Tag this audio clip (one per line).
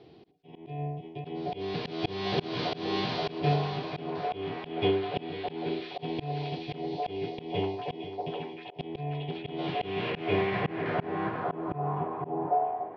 amp
amplifier
effect
electric-guitar
gate
gated
guitar